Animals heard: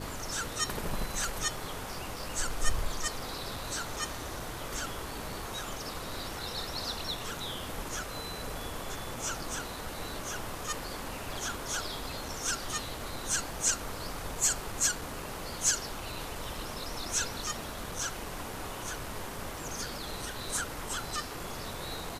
Fox Sparrow, Green-tailed Towhee, Mountain Chickadee, Steller's Jay